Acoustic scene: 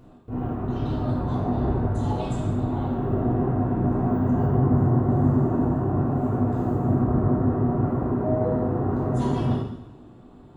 car